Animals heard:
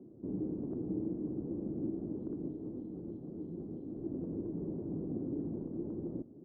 Ovenbird